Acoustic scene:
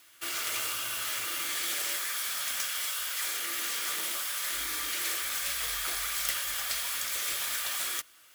restroom